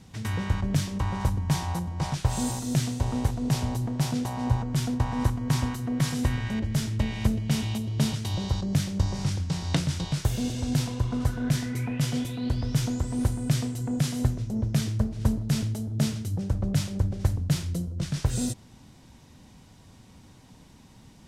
Constellation - Upbeat Spacey Song
A spacey upbeat song with a nice beat. Might be suitable for some sort of action filled part of a video or story. Maybe for a cinematic scene, or a part of a game like an intro or menu. Many possibilities. Enjoy!
beat, drums, fast-paced, rythm, space, spacey, techno, upbeat